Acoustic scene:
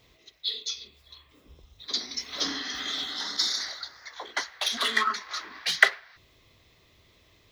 elevator